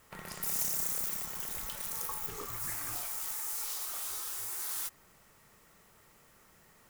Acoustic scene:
restroom